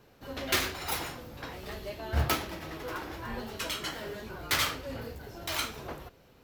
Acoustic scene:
restaurant